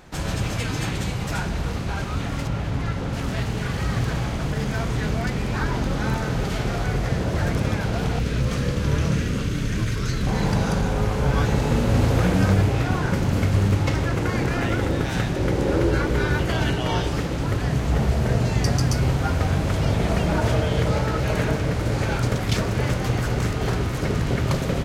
Thailand Bangkok side street activity voices +traffic med and light motorcycles calmer middle
side, traffic, activity, voices, Thailand, motorcycles, street, field-recording, Bangkok